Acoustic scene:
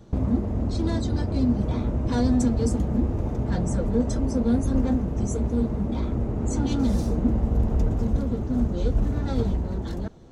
bus